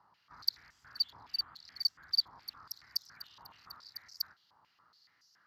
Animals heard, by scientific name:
Gryllus veletis